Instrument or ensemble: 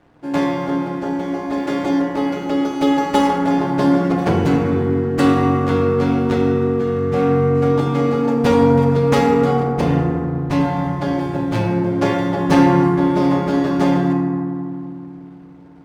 acoustic guitar